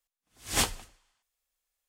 VS Short Whoosh 7
Short Transition Whoosh. Made in Ableton Live 10, sampler with doppler effect.
effect, fast, foley, fx, game, sfx, short, sound, swish, swoosh, transition, video, whoosh, woosh